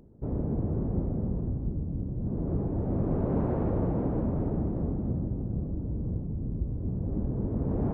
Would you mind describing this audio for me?
Wind-ESP-Monophonic-synth
A wind ambience sound created with Logic Pros ESP Monophonic synthesizer using the Noise generator and frequency cutoff-filter.